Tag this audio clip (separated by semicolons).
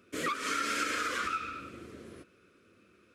screech; squeal; tire